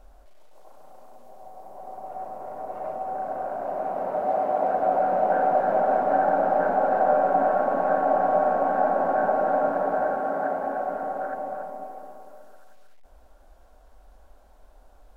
deep effect 1
I recorded more than 10 sounds while cooking food. I used one recording from inside a train and finally I recorded sounds on a bridge while cars were driving by. With these sounds, software and ways I have discovered studying at Sonic College Denmark, I created these 3 sounds. I am studying to become a sound designer and if you like sounds like this I have very many in my soundbanks. 100 % made by me.
alien, atmosphere, out, space, strange, sweep, this, underground, world